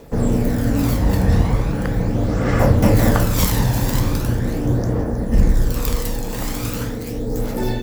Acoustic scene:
elevator